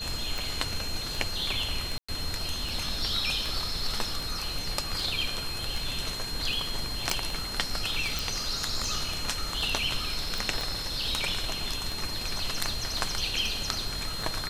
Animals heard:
Black-and-white Warbler, Chestnut-sided Warbler, Dark-eyed Junco, Indigo Bunting, Ovenbird, Red-eyed Vireo